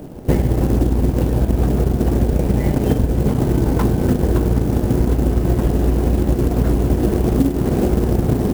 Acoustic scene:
subway